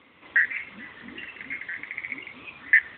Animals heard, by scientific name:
Boana bischoffi, Dendropsophus minutus, Leptodactylus latrans, Sphaenorhynchus surdus